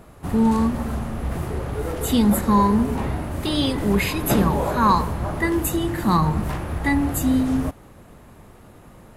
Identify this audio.
Recorded at Narita Airporrt with a Zoom H4n
airlines, airport, anno, announcement, flight, intercom, madarin